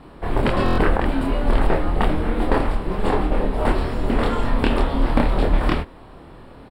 0018 Footsteps stairs
People walking stairs and talk. Metro station.
20120112
field-recording, korean, seoul, stairs, voice